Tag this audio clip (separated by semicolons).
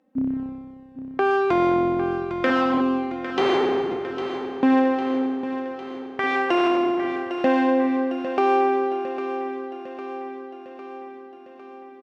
mgreel; morphagene